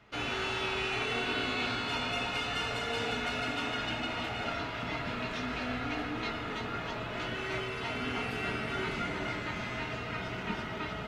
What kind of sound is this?
3 goals (Brazil-Croatia)
football noise freaks in brazil.
device: Canon G1x with tripod at home